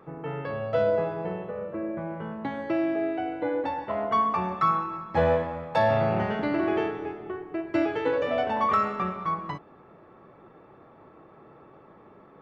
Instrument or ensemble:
solo piano